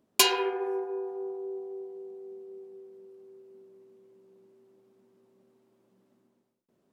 Listen to the sound of these gorgeous cans of energy drinks. every can that is recorded in this samplepack has still not been opened.